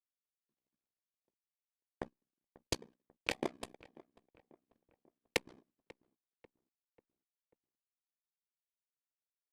Choping wood with an ax in rural environment
cut, sound, field-recording, breaking, cleaver, nature, forest, choping, wood, ax, hatchet